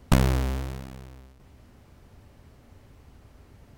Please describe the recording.
One of many possible C-64 bass sounds. Programmed using GoatTracker, rendered using SIDPLAY2.
thanks for listening to this sound, number 201649
video-game, attack, chiptune, demo, pwm, c64, keygen, synth, sid, bass, chip, vgm, c-64